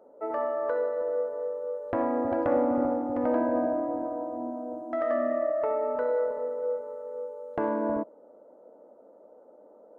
A short 170BPM rhodes jam with plenty of space either side for cutting and looping.
Made using the MrRay VSTi with added delay and reverb effects and sequenced in Madtracker II